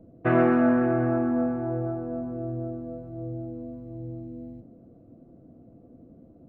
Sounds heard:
electric guitar, guitar, plucked string instrument, musical instrument, music